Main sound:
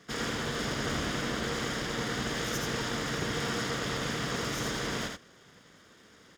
fan